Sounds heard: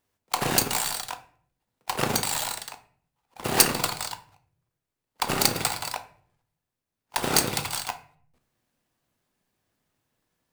sawing, engine, tools